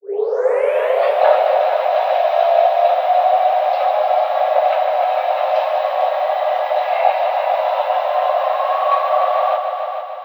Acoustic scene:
subway